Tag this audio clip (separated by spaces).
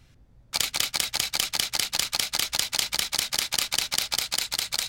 650d apogee apogee-mic canon mic rapid reference shutter t4i